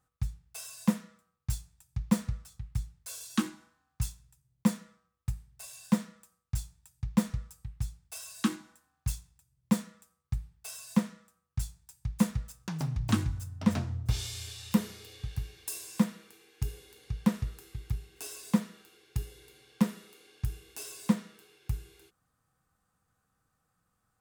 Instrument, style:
drum kit, funk